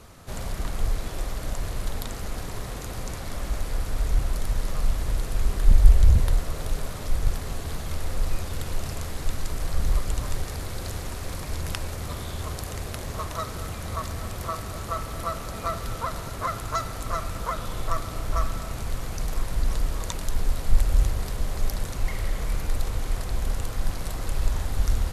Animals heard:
Canada Goose, Red-bellied Woodpecker, Red-winged Blackbird